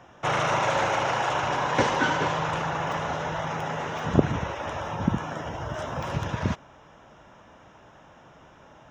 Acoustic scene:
residential area